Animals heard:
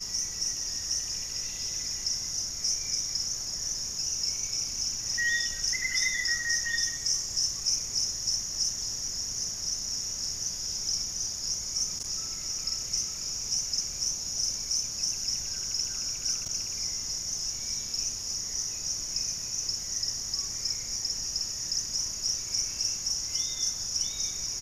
Black-capped Becard, Black-faced Antthrush, Collared Trogon, Gray Antwren, Hauxwell's Thrush, Pygmy Antwren, Undulated Tinamou, Yellow-margined Flycatcher